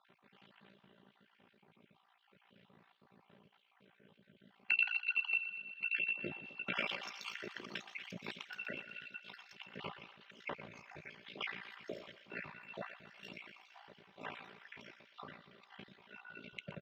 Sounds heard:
footsteps, keychain, phone ringing